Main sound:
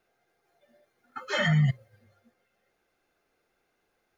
sigh